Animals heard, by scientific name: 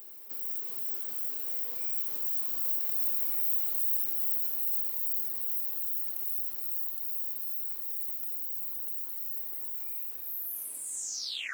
Tettigettula pygmea